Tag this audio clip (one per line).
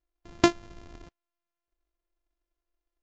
drum-kits
hi-hats
metallic
percussive
sample-pack